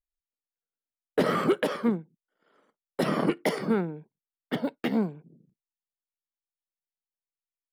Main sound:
cough